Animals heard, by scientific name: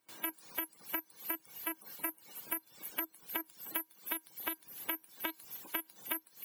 Hexacentrus unicolor